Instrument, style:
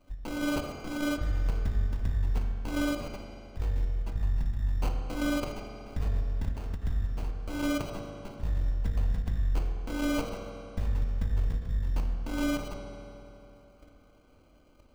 drum kit, hiphop